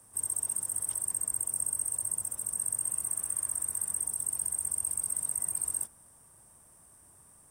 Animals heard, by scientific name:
Pseudochorthippus parallelus